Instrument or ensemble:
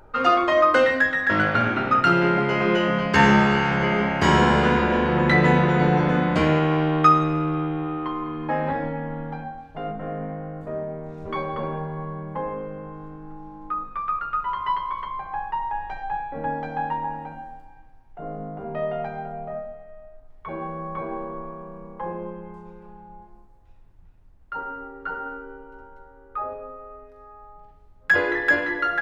solo piano